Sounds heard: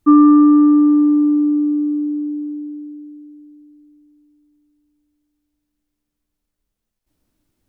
mallet percussion, percussion, musical instrument, music